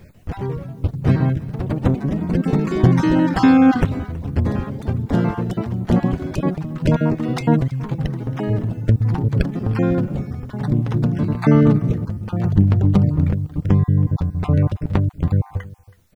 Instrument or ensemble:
acoustic guitar